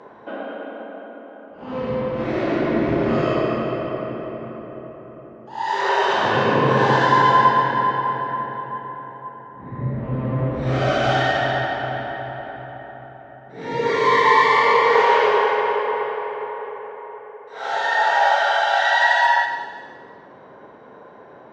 Insane Laughing & Singing Ghost
I added Stereo Reverb, an effect plugin created by Fons Adriaensen. The resulting sound reminds me of shrill, almost-inhuman gibbering, mixed with insane opera-like singing, of the sort that you may hear echoing through the halls of a haunted Bedlam on full-moon nights. I imagine this is what the ghost of an unfortunate who perished in Bedlam might sound like.
ghostly, haunted, gothic, fear, paranormal, spectre, phantom, spooky, Halloween, ghost, creepy